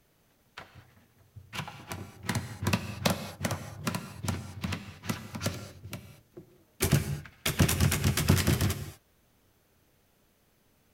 picht-type-writer
Sound of Pitch's typewriter for the blind. Typing, noise of paper and bell are recorded.